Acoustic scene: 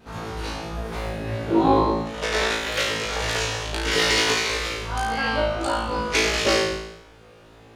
cafe